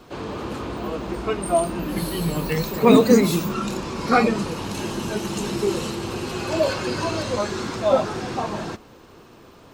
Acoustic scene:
street